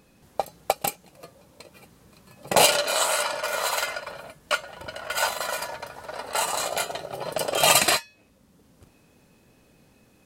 Rolling Can 02
Sounds made by rolling cans of various sizes and types along a concrete surface.
aluminium, can, roll, rolling, steel, tin, tin-can